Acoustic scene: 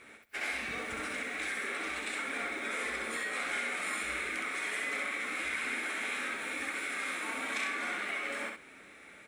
restaurant